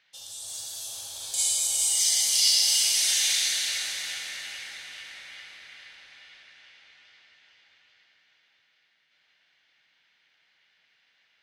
water poured into metal bowl effected
pouring water into a metal bowl with some effects added afterwards
sound-effect, field-recording, water, metalic